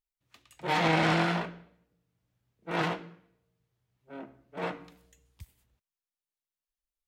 moving a chair out
Taking out a chair aggressively
chair, move, OWI, screeching, sit, sitting